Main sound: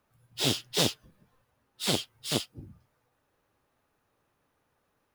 sniff